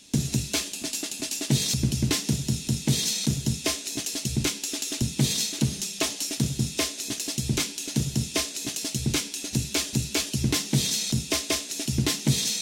rushed mirror.R
amen loop with a lot of crashes just made it quick for a bassline as an example for someone....